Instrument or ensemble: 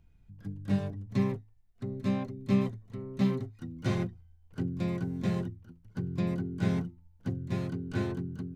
acoustic guitar